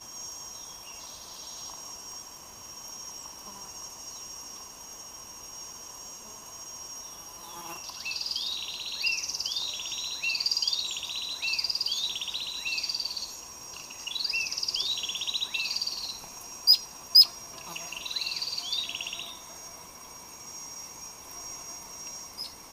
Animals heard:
Cinnamon-chested Bee-eater, Hunter's Cisticola